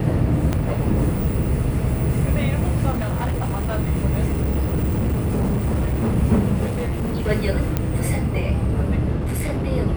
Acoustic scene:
subway